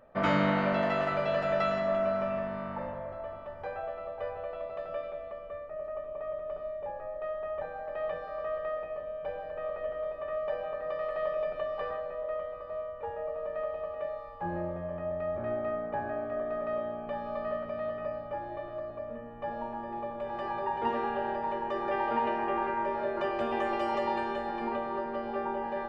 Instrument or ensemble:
solo piano